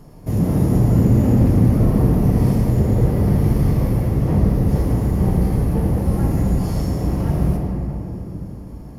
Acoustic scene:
subway